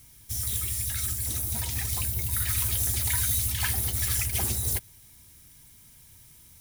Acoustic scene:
kitchen